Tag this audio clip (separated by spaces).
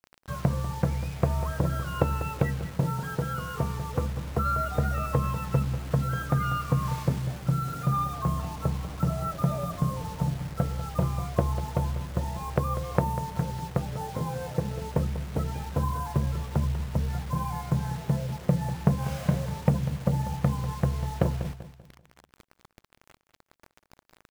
ambiance ambience ambient atmo atmosphere background-sound chanting ecuador field-recording idigenas indian-ceremony indians jungle latin-amerik latin-amerika Mike-Woloszyn people percusion quito soundscape south-america south-amerika street-atmo sur-america Tunk volklore volk-musik Woloszy Woloszyn-Mike